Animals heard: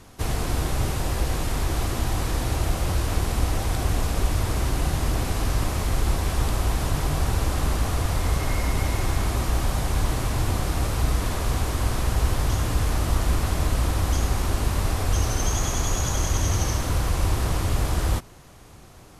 Downy Woodpecker, unidentified bird